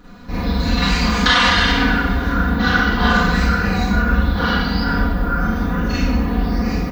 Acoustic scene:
park